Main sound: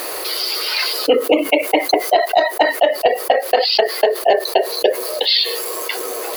laughter